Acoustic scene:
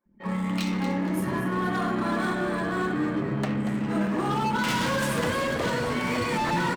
cafe